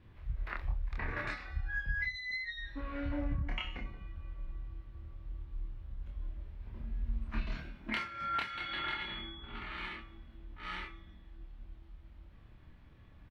Opening-and-closing-wildlife-fence-Texel
Recording I made on the island Texel, Netherlands, of opening and closing of a metal wildlife fence.
metal, field-recording, animal-fence, fence